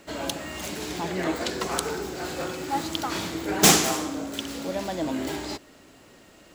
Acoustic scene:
restaurant